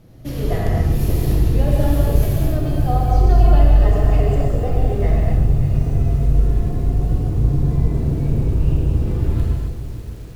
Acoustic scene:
car